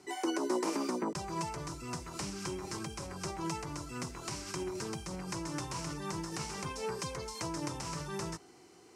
EDM Electro-Techno Loop at 115 BPM. FL Studio, Gross Beat and Audacity.
115, Loop, Techno, Electronic, BPM, EDM